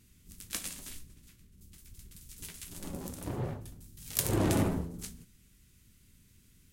torch slow movements
Field-recording of fire using spray-can with natural catacomb reverb. If you use it - send me a link :)
reverb, fire, movement, slow, spray, can, flame